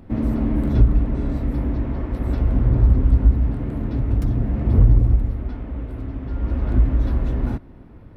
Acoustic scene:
car